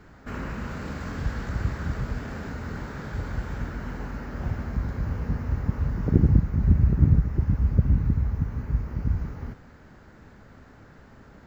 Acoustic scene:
street